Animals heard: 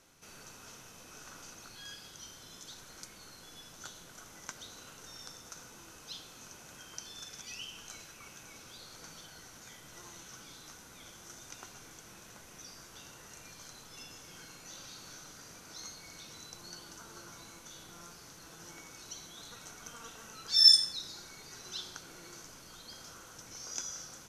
Apapane, Hawaii Amakihi, Hawaii Creeper, Iiwi